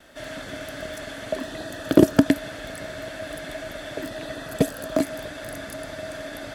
Tinnito - robinet - eau coule - blops - arrêt - C411
Playing with tap, waterpipe and contact microphone.
Zoom F4 + AKG C411
contact-microphone, drone, gurgle, water-pipe